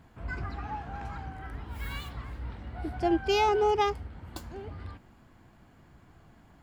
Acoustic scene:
park